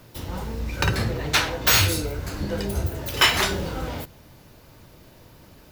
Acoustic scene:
restaurant